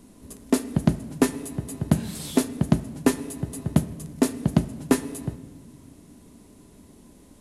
130-the-break-old-breakbeat
beats, breakbeats